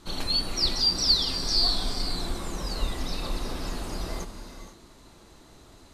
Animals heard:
Rufous-collared Sparrow